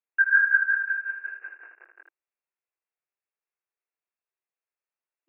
archi sonar 01
I created these pings to sound like a submarine's sonar using Surge (synthesizer) and RaySpace (reverb)
ping, pong, sonar, sub, submarine, synth, synthesized